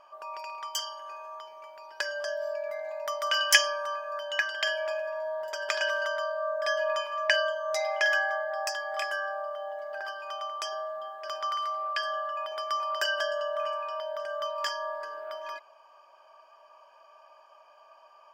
Dull metal windchimes